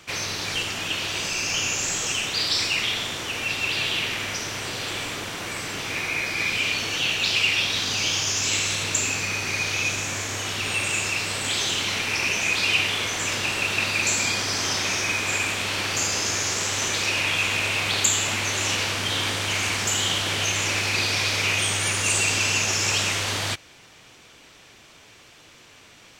A sound rich recording of a swamp in Illinois. Recorded on Saturday June 25th, 2016 at 8:30AM using two Sennheiser ME66 microphones going into a Marantz PMD661. It was a very warm and humid when this recording was captured...watch out for the LOUD woodpecker knocking in the first 10 seconds of this sound-scape. Enjoy
birds, field-recording, insects, nature, summer, swamp, woodpecker-knock